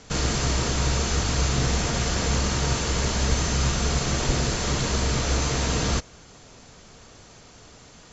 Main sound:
fan